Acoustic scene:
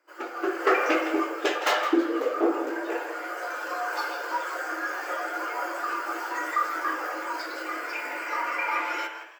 restroom